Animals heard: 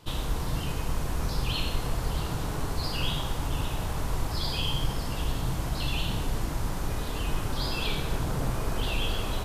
Red-breasted Nuthatch, Red-eyed Vireo